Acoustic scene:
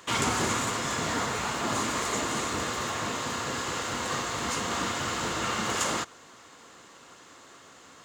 subway